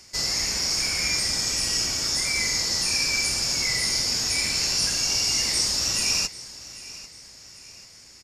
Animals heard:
Black-faced Antthrush, Hauxwell's Thrush, Thrush-like Wren, unidentified bird